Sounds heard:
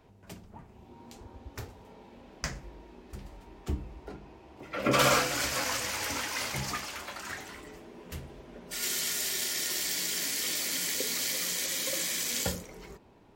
footsteps, running water, toilet flushing